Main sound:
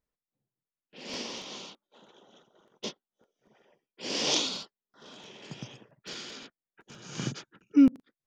sigh